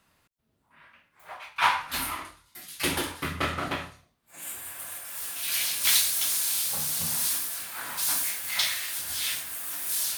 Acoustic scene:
restroom